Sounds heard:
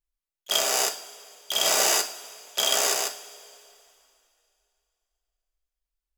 mechanisms